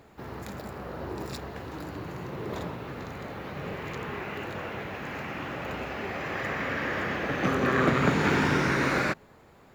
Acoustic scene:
street